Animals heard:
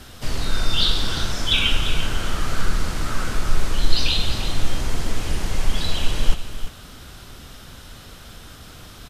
American Crow, Black-throated Blue Warbler, Red-eyed Vireo